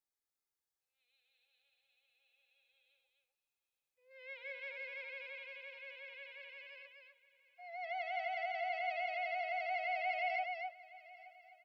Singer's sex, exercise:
female, long tones